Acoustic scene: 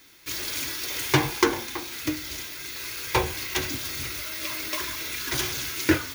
kitchen